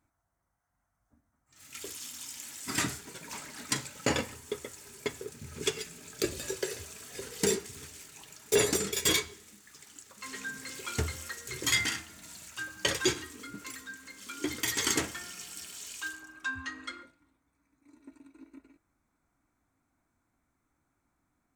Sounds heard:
cutlery dishes, phone ringing, running water